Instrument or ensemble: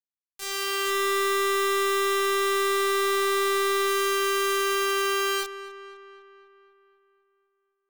accordion